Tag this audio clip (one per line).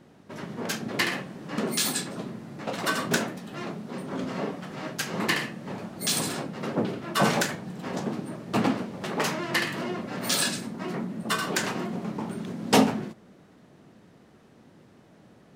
grating
windmill
works
squeaking
industry
chains
crunchy
spinning
crunching
rattling
factory
creak
iron
industrial
creaky
crunch
metal
machine
machinery
creaking
manufacturing
squeak
rattle
wood
crush
squeaky
mill